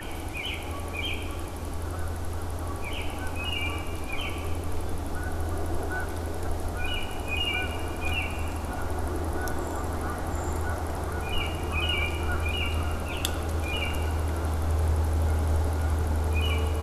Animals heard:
American Robin, Brown Creeper, Canada Goose